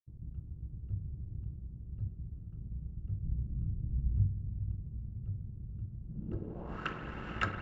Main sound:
valve